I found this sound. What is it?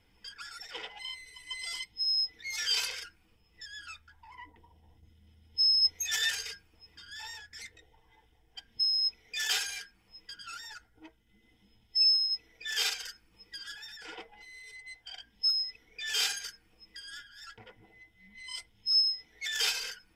Meat Grinder05M
I recorded these sounds made with a toy meat grinder to simulate a windmill sound in an experimental film I worked on called Thin Ice.Here are some slow squeaks with a toy meat grinder.
squeaking, recorded, 416, dat, metal, mono, using, toy